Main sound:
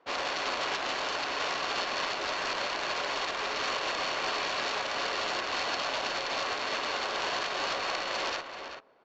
power drill